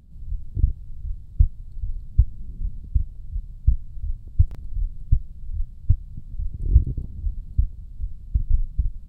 A short section of a near 17 minute recording of my heart at rest. I can upload the long version at request.